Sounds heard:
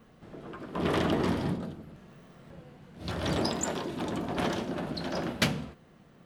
sliding door, slam, door, domestic sounds and home sounds